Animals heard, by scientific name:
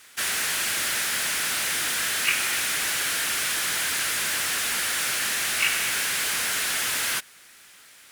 Barbitistes serricauda